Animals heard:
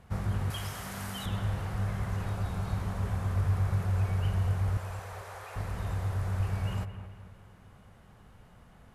Baltimore Oriole